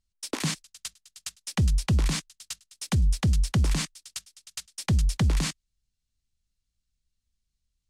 Some nasty wobble basses I've made myself. So thanks and enjoy!